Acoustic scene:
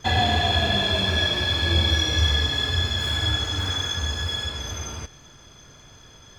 subway station